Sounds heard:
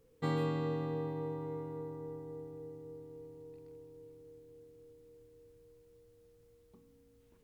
acoustic guitar, strum, guitar, plucked string instrument, musical instrument, music